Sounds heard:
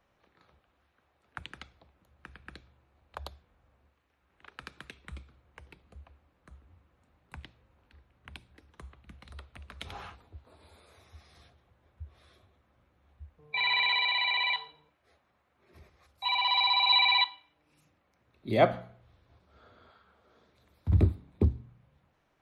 keyboard typing, phone ringing